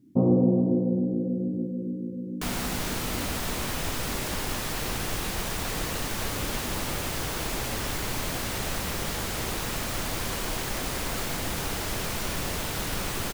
timpano, 64 cm diameter, tuned approximately to B.
played with a yarn mallet, about 3/4 of the distance from the center to the edge of the drum head (nearer the edge).
hit, percussion, timpani, drums